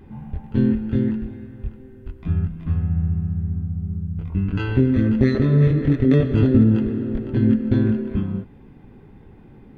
bass soloRJ
some time ago i played little bass guitar, that's whats left
recorded straight to daw.
bass, solo, live